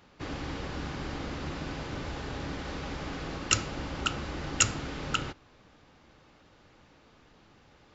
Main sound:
valve